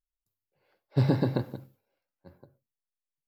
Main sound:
laughter